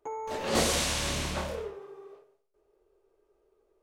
sas ouverture
airlock, machine, open, science-fiction, sci-fi